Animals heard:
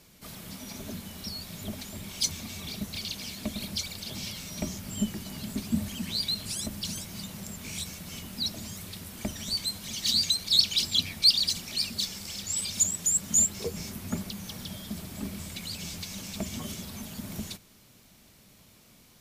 Red-cheeked Cordonbleu, Superb Starling